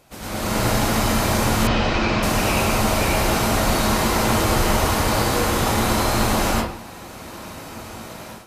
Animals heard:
American Robin, Eastern Wood pewee, Hermit Thrush